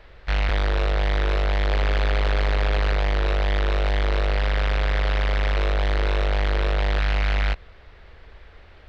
This sample was created using a Moog Sub Phatty and recorded into Ableton Live. The root is F and any harmonic variation in pitch was in the key of F minor. Enjoy!
phatty, sound